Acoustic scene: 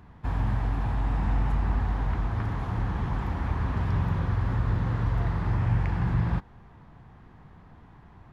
street